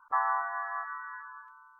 stockhausen reenactment, made in pd. The original was a fysical contruct, this was re-created in Pure Data